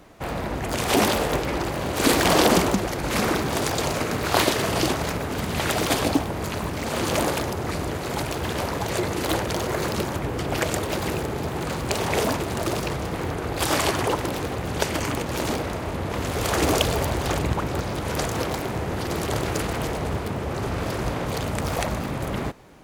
Entre La Passerelle du Bassin des Chalutiers et le quai de la médiathèque
Fin d'après midi de tempête, déambulation sur la passerelle du bassin des Chalutiers jusqu'au quai de la médiathèque de La Rochelle.
Des pas sur le pavé, puis sur la passerelle puis re pavé, de l'eau
Clapotis de la mer sur le quai en pierre
MixPré6II de Sound Device avec un couple de DPA 4021 dans une rycotte ORTF